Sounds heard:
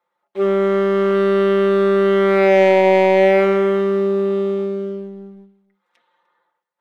wind instrument and woodwind instrument, musical instrument, music